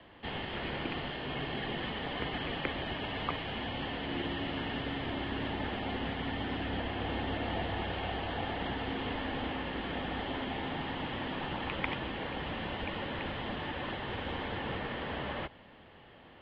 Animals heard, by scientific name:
Yoyetta regalis